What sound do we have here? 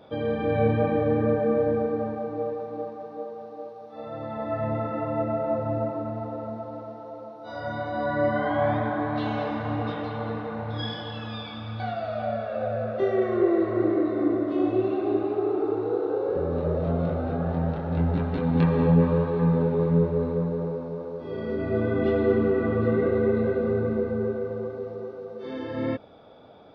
Space music, using delay, reverberation, Chorus and drive. Played by slide.
psychedelic, Atmospheric, Atmosphere, Cosmo, Guitar, Echo, Experimental, Elektric, Space, Noise, Music, Delay, Reverb